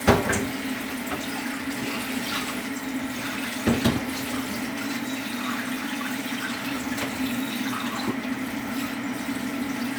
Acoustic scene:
kitchen